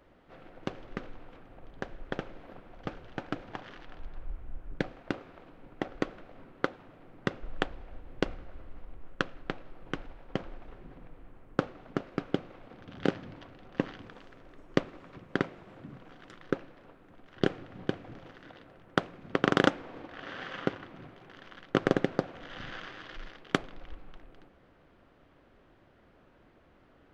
New year fireworks
explosion, firework